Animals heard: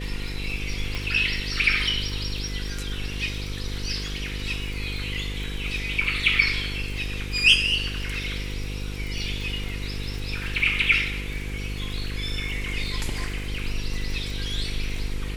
Apapane, Hawaii Amakihi, Iiwi, Omao